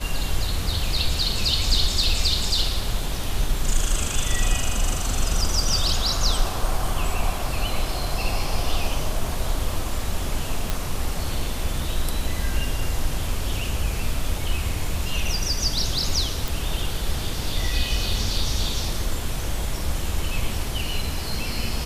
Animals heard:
American Robin, Black-throated Blue Warbler, Chestnut-sided Warbler, Eastern Wood pewee, Ovenbird, Red Squirrel, Wood Thrush